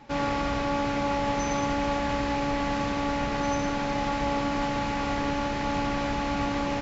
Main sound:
fan